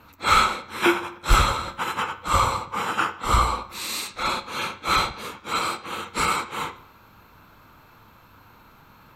Scared Male Heavy Breathing
A man's scared, arrhythmic breathing; good for horror.
Came here to find the sound of a male's scared breathing, couldn't find one I could use and instead recorded myself. Figured I might as well upload it for anyone else who'd need it for their morally questionable projects too, so enjoy!
afraid, breathe, breathing, frightened, heavy, male, scared